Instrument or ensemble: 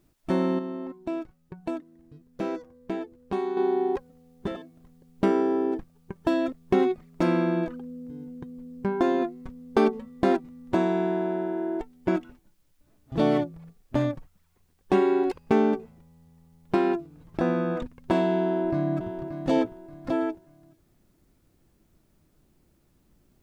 acoustic guitar